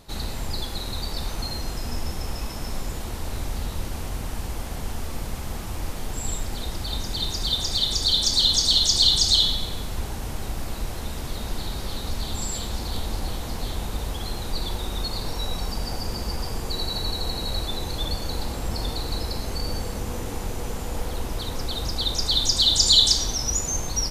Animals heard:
Brown Creeper, Ovenbird, Winter Wren